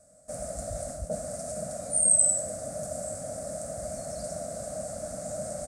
Forest atmosphere with birds in the background
This sound recording i made during a little walk in the forest
ambiance, ambient, Forest